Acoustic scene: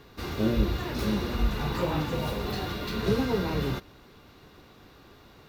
restaurant